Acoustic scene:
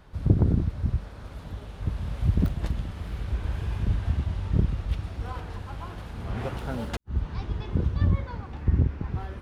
residential area